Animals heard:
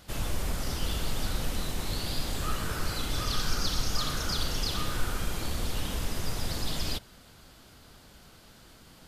American Crow, Black-throated Blue Warbler, Chestnut-sided Warbler, Ovenbird, Red-eyed Vireo